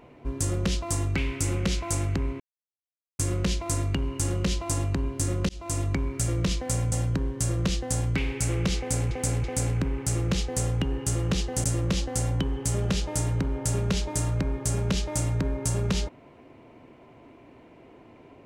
"Electronic Harp" music track
loop, rave, club, drum, techno, kick, sound, percussion-loop, bass, effect, beat, lead, ableton-live, pan, dance, house, music, ambient, electro, trance, synth, electronic